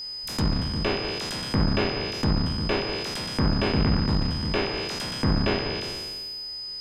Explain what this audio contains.
Electro Fab 003
Produced for music as main beat.
drum, electro, industrial, loops